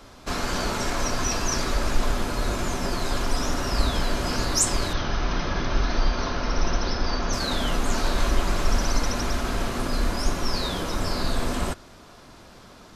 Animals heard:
Common Tody-Flycatcher, Rufous-collared Sparrow, Slate-throated Redstart, Yellow-faced Grassquit